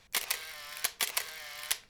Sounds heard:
camera, mechanisms